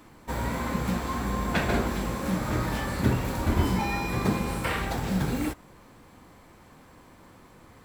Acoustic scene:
cafe